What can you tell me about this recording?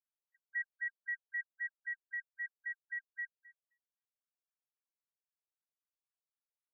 FM trench whistle2
By request - this is an FM synth approximation of the sound a two toned whistle would make. Similar to police whistles and the ones used in trench warfare of WWI.
Tones based around 2100Hz
fm, synth, two-tone, whistle